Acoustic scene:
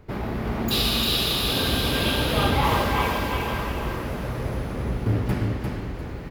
subway station